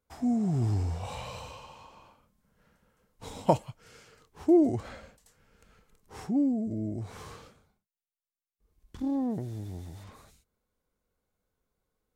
AS076768 Relief
voice of user AS076768
cheer, wordless, consolation, male, human, solace, relief, voice, comfort, vocal, man